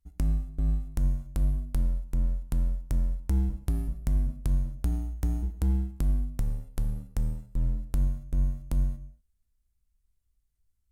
old school type bouncing bassline that could use an mc, sounds like it could get everyone up and moving! BOOM!SELECTAH!